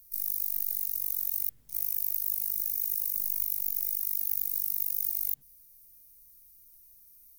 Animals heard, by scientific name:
Roeseliana ambitiosa